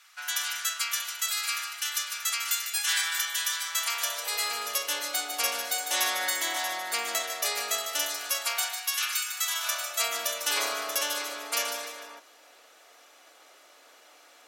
I created this perfect loop using nothing but Audacity.